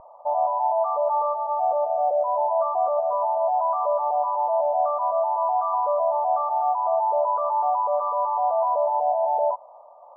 I created this sound on Online Sequencer and then I used Audacity to add some effects to it.